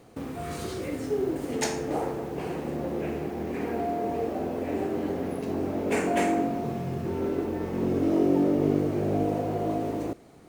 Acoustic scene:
crowded indoor